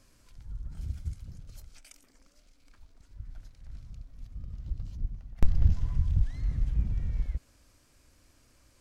Ice rink skating in februari 2012 on a sunny day. Multiple recordings of skaters passing by. Unexperienced children as well as semi-pros can be heard passing by from right to left. recorded in Annen, the netherlands with a zoom H2 recorder
Annen, Ice, skating